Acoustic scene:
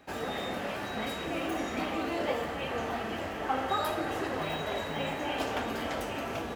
subway station